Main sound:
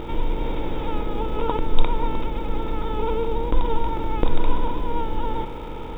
mosquito